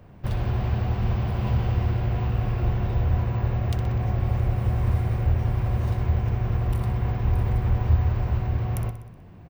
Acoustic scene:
car